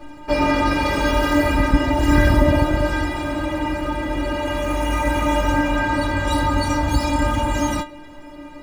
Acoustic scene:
street